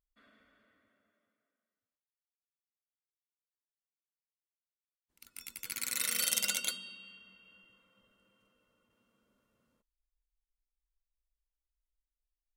Gliss plectrum over pegs
Glissando over piano tuning pegs with plectrum
Gliss, pegs, piano